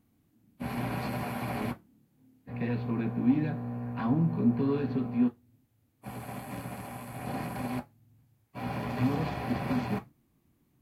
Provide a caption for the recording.
Sonido característico presente al intentar sintonizar una radio en una emisora.